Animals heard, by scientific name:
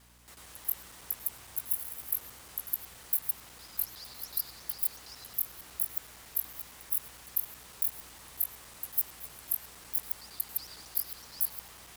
Pholidoptera griseoaptera